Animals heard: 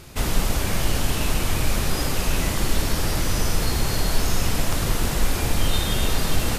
American Robin, Black-throated Green Warbler, Hermit Thrush